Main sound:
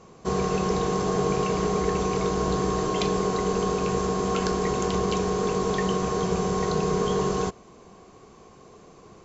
pump